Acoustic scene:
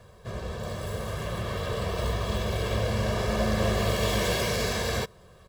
street